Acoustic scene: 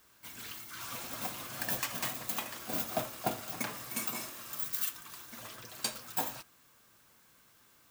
kitchen